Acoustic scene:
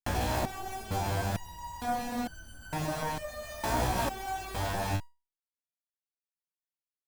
cafe